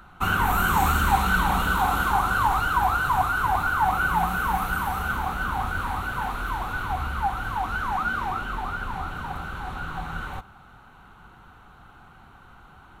Sirens & Traffic on Upperton Road, Leicester 14.11.11
This is a binaural recording made using the Roland CS-10EM binaural mics. To get the full effect you should be listening to this recording through headphones.
I live on Upperton Road and sirens are one of main sonic features of the area as it is one of the main roads leading to Leicester Royal Infirmary.